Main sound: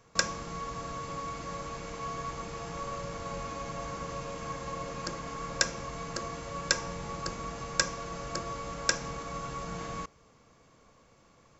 valve